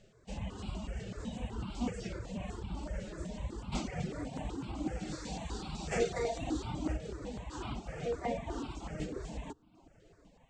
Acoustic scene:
subway station